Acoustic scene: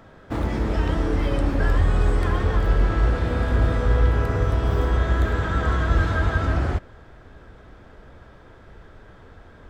street